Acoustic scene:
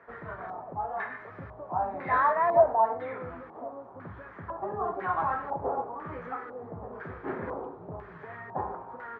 cafe